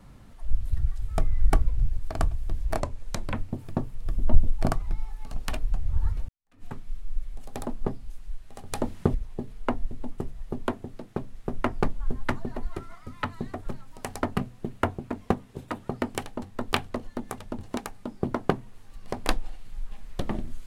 WoodDesk rithm
percussion on a wood desk